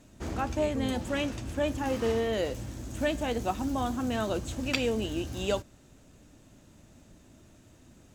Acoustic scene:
crowded indoor